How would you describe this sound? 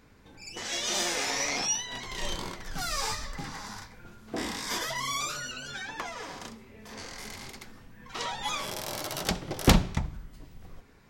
wood door old open close slow creak steps enter
door, close, open, old, slow, creak, wood